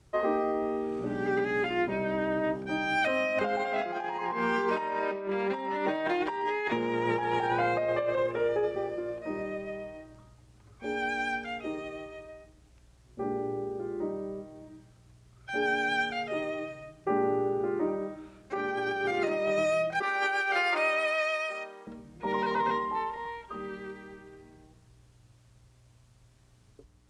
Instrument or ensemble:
accompanied violin